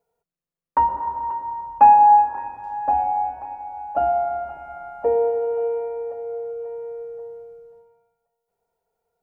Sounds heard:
piano, keyboard (musical), musical instrument, music